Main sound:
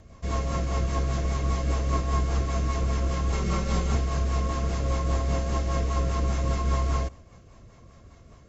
fan